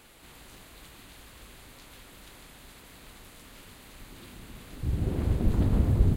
Singapore thunderstorm (binaural)
Binaural recording of a thunderstorm in Singapore on 5 September 2006.